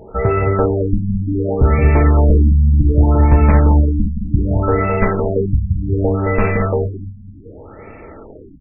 MUSIC LOOP001
loop of rhythm and instruments
bass, guitar, instruments, loop, rhythm